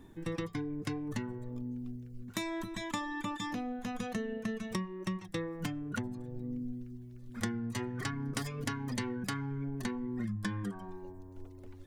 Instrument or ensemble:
acoustic guitar